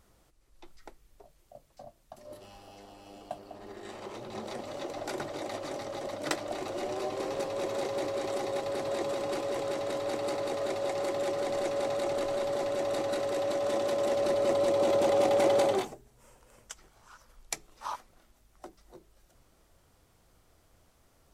Sewing machine
Recorded and processed in Audacity
Hum, industrial, machine, machinery, mechanical, sewing, thread, whir